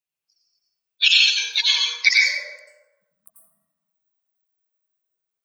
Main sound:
cough